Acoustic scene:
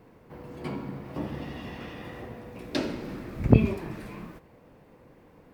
elevator